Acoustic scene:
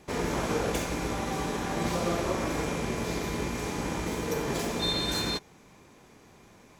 subway station